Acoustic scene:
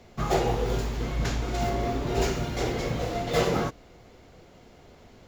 cafe